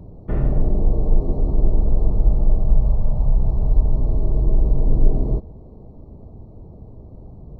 Dark Ambient backgrounding 001
Creepy deep electronic sound to use as a background. A mix of basses and harmonics.
ambient, atmosphere, background, creepy, dark, deep, electronic